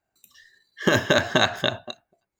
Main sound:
laughter